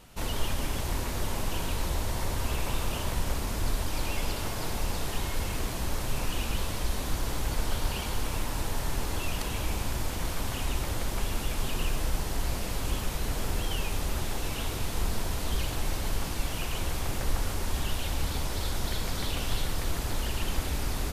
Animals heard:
Ovenbird, Red-eyed Vireo